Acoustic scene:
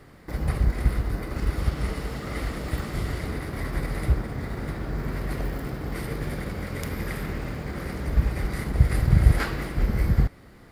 residential area